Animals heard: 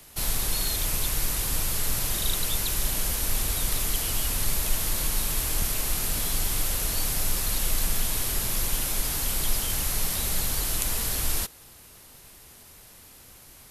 Eurasian Skylark